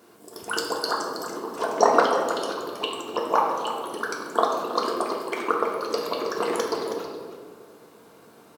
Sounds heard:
liquid